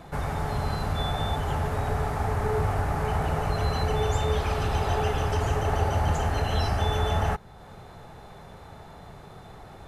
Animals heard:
Black-capped Chickadee, Northern Flicker